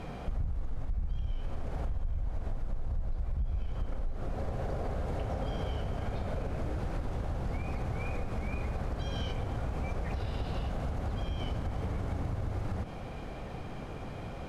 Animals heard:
Blue Jay, Tufted Titmouse